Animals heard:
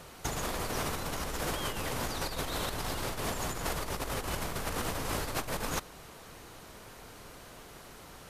Mountain Chickadee, Red-breasted Nuthatch